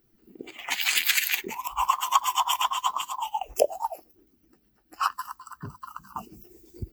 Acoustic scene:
restroom